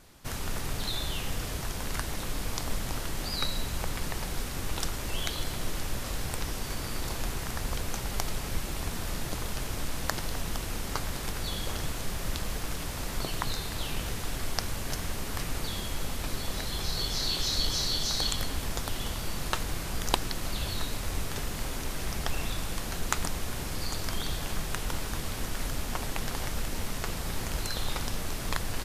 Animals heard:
Black-throated Green Warbler, Blue-headed Vireo, Ovenbird